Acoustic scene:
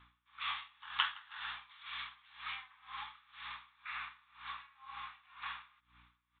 cafe